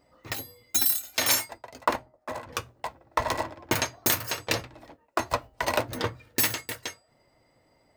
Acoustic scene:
kitchen